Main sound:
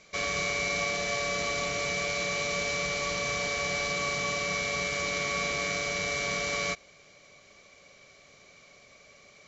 pump